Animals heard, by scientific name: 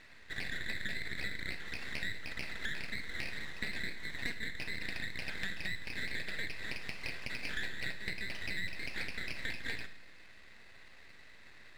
Boana bischoffi, Sphaenorhynchus surdus